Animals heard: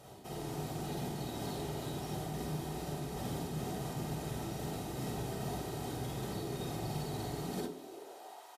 Ovenbird, Winter Wren